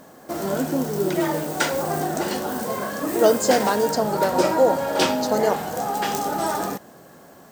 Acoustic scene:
restaurant